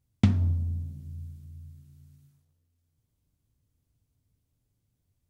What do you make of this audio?
Middle Tom Of God Wet 003
tom, kit, drumset, drum, set, middle, realistic, pack